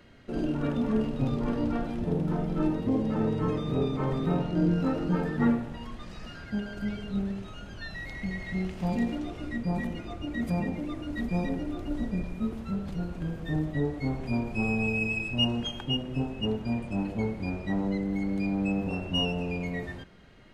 Band in the Park
A military band play a tune in a park in Stockholm, Sweden. The end of a tune and applause can be heard.
band, sweden